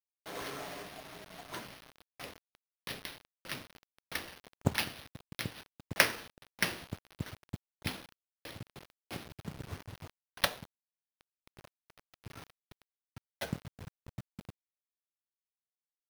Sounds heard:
footsteps, light switch, toilet flushing